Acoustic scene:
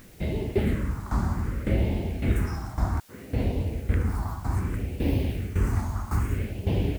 subway station